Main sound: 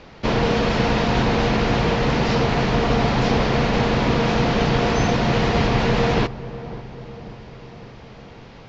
fan